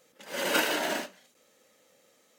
Chair-Folding Chair-Metal-Dragged-08
The sound of a metal folding chair being dragged across a concrete floor. It may make a good base or sweetener for a monster roar as well.